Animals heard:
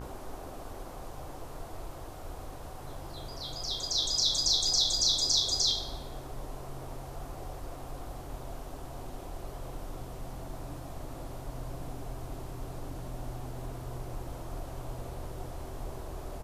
Ovenbird